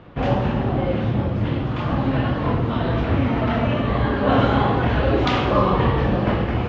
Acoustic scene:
crowded indoor